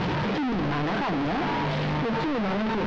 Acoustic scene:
crowded indoor